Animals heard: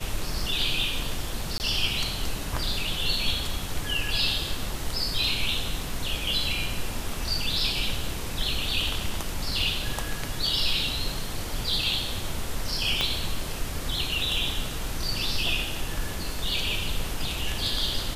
Blue Jay, Red-eyed Vireo